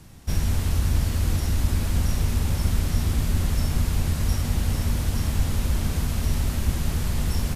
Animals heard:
Red Squirrel